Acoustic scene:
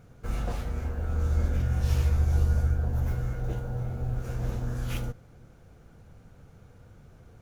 elevator